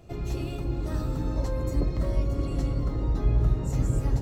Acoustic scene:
car